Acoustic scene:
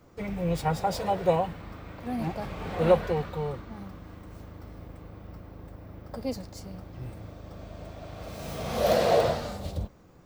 car